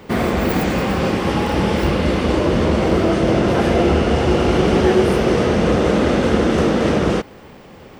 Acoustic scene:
subway station